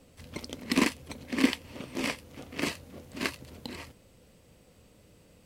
Eating Chips
Eating some munchies. Recorded with a ZOOM H2N and MY MOUTH!
Food, Crunch, Chips, Eating